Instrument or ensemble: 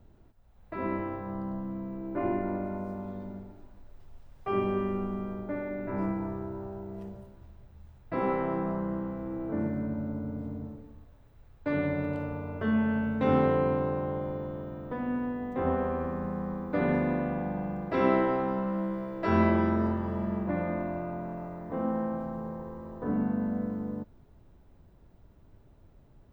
solo piano